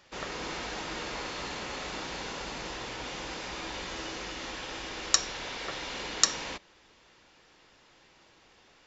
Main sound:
valve